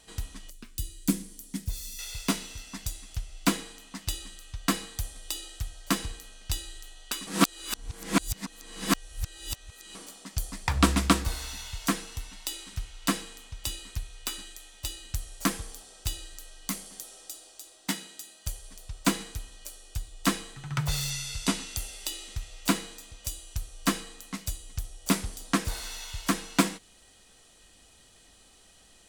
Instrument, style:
drum kit, funk